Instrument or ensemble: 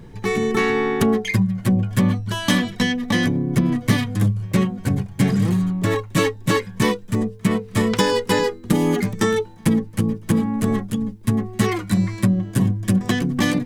acoustic guitar